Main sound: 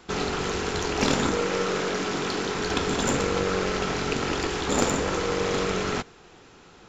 pump